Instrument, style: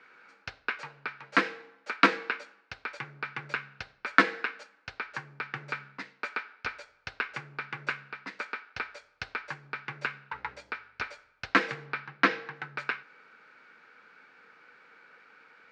drum kit, afrocuban